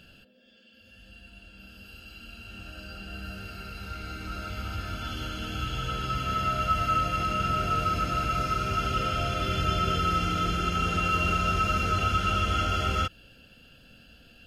LAYERS 010 - Dreamdrone-96
LAYERS 010 - Dreamdrone is an extensive multisample package containing 108 samples. The numbers are equivalent to chromatic key assignment. The sound of Dreamdrone is already in the name: a long (over 90 seconds!) slowly evolving dreamy ambient drone pad with a lot of movement suitable for lovely background atmospheres that can be played as a PAD sound in your favourite sampler. Think Steve Roach or Vidna Obmana and you know what this multisample sounds like. It was created using NI Kontakt 4 within Cubase 5 and a lot of convolution (Voxengo's Pristine Space is my favourite) as well as some reverb from u-he: Uhbik-A. To maximise the sound excellent mastering plugins were used from Roger Nichols: Finis & D4.
soundscape, artificial, multisample, evolving, smooth, ambient, dreamy, drone, pad